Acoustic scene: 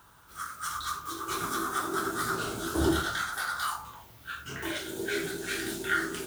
restroom